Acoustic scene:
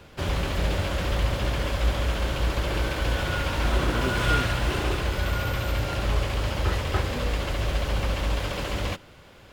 street